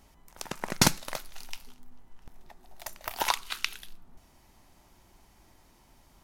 Bell pepper squeezing
Foley used as sound effects for my audio drama, The Saga of the European King. Enjoy and credit to Tom McNally.
This is the sound of me squeezing a ripe, raw bell pepper in my bare hand. There's a lovely wet implosion sound and some squishing that would work well for some over-the-top gore or fleshy explosions.
bell-pepper, crush, gore, head-explode, pepper, squash, squelch, squish